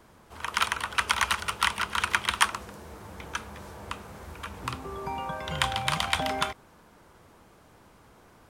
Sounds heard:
keyboard typing, phone ringing